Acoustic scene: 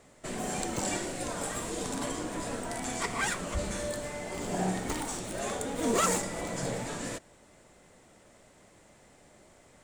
restaurant